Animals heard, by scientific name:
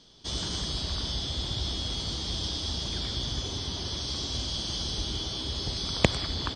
Psaltoda plaga